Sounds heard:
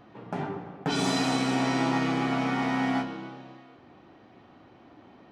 brass instrument, musical instrument, music